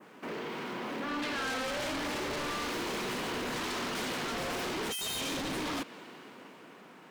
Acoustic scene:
subway station